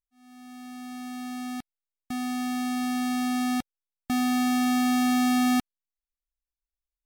burg guillaume 2012 13 son2
Alarm Clock sound
Cheminement :
Son carré (Fréquence 250 Hz, Amplitude 0.8) + fondre en ouverture + changer le tempo + amplification (-5 dB)
Typologie :
Itération tonique
Morphologie :
Masse : son seul tonique mais répété
Timbre : bruyant, froid, impersonnel, stricte
Grain : lisse
Dynamique : L’attaque est violente mais graduelle grâce au fondu en ouverture
Profile mélodique : variation Scalaire
Alarm, clock, gradual